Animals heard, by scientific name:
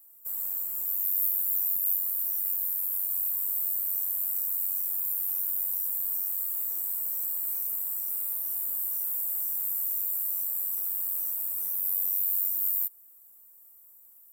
Ruspolia nitidula